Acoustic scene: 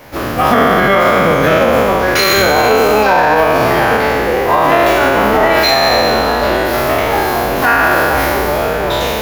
crowded indoor